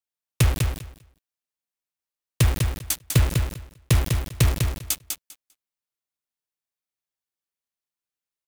kick closed hat loop 120bpm-02
120bpm, beat, closed, drums, hat, hip, hop, kick, loop, quantized, rhythm, rhythmic